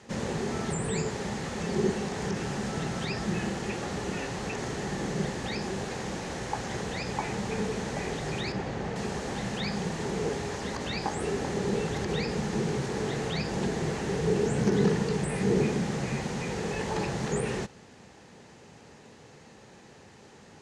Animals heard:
Azara's Spinetail, Chestnut-capped Brushfinch